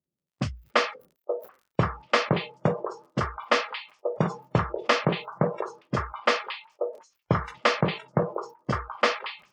Great for Hip Hop music producers.